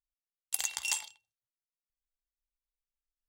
Ice Clink in Empty Glass
Ice cubes dropped and clinks into an empty glass
ice, glass, drink, beverage, cubes, pour, empty, crack, cold, clink